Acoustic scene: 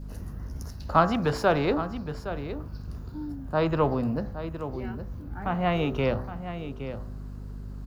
park